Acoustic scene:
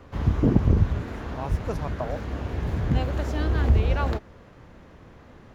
street